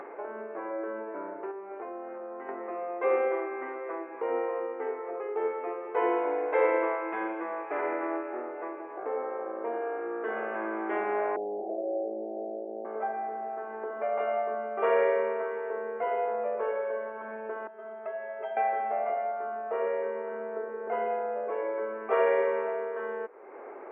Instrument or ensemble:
solo piano